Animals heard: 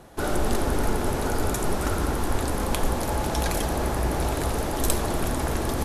American Crow